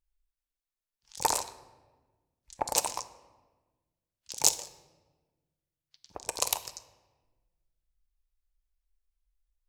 Dice (6) in cup in hand
The name describes what it is: eg. Dice (3) in cup on table = Three dice are put in a cup which stands on a table.
The sounds were all recorded by me and were to be used in a video game, but I don't think they were ever used, so here they are. Take them! Use them!
game, foley, yatzy, die, dice